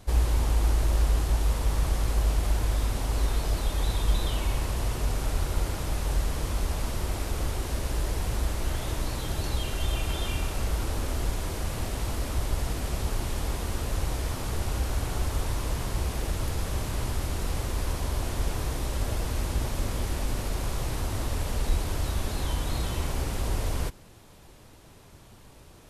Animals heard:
Veery